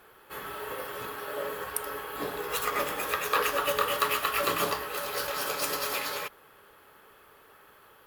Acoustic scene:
restroom